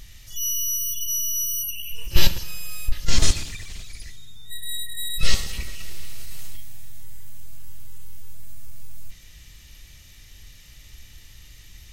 dare-26 txt file1
Over 4000 of text files copied to one folder and glued together using command "copy /b *.txt output.raw".
Strongly dehissed, normalized.